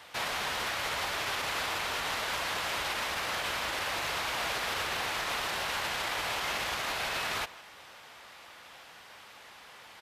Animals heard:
Red-breasted Nuthatch